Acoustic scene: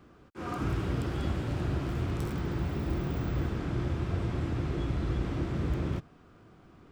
subway